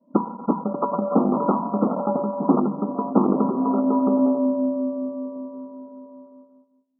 Irridesen Guitar Books Style
ambient, glitch, idm, irene, irried, jeffrey, spaces